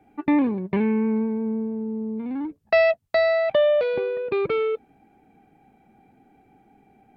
a high e which is low
starting out on the high E then go to the low E, sort of a laid back type of lick, clean tones